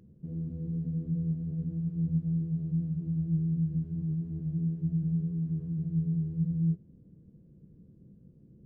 guitar open E Paulstretch
This is a recording of an low open E string on an acoustic guitar that has been paulstretched. I think it sounds really cool.
acoustic, E, guitar, moose-with-a-mic, paulstretch